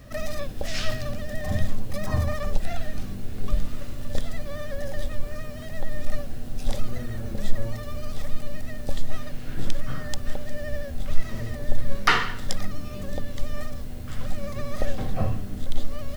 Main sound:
mosquito